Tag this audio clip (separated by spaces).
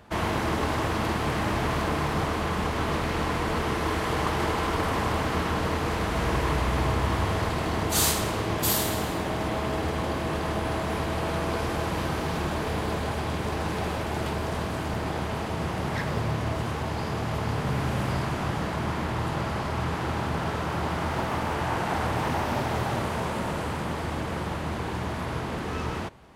American traffic ambiance background background-sound ambience atmospheric city urban restaurant soundscape street ambient atmo seating field-recording a Inside area from white-noise people atmosphere general-noise fast-food walla atmos